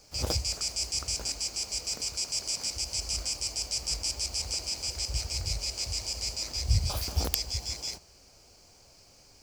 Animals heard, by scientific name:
Cicada orni